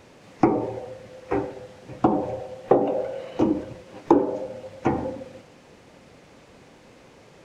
Footsteps...
NOTE:
These are no field recordings but HANDMADE walking sounds in different speeds and manners intended for game creation. Most of them you can loop. They are recorded as dry as possible so you should add the ambience you like.
HOW TO MAKE THESE:
1. First empty two bottles of the famous spanish brandy Lepanto.
2. Keep the korks - they have a very special sound different from the korks of wine bottles.
3. Then, if you're still able to hit (maybe you shouldn't drink the brandy alone and at once), fill things in a flat bowl or a plate - f. e. pepper grains or salt.
4. Step the korks in the bowl and record it. You may also - as I did - step the korks on other things like a ventilator.
5. Compress the sounds hard but limit them to -4 db (as they sound not naturally if they are to loud).